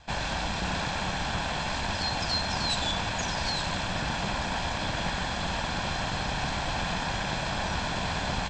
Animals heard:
Cabanis's Ground-Sparrow